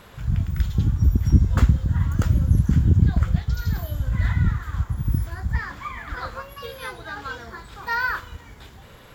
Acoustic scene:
park